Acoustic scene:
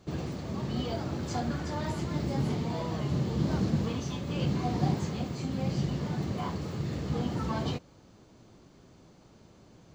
subway